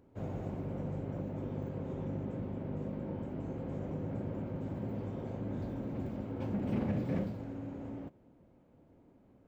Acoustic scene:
bus